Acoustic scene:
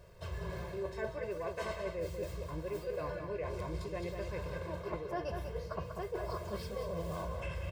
restaurant